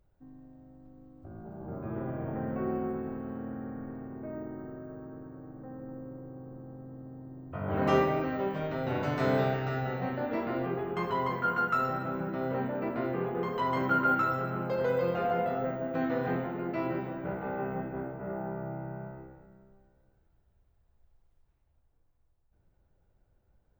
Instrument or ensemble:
solo piano